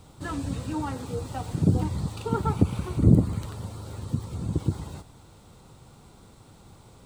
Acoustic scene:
residential area